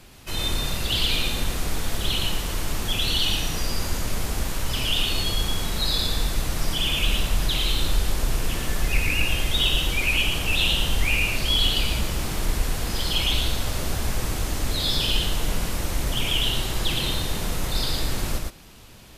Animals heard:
Black-throated Green Warbler, Hermit Thrush, Red-eyed Vireo, Scarlet Tanager